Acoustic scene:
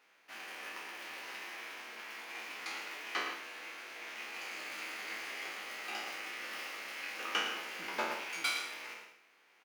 kitchen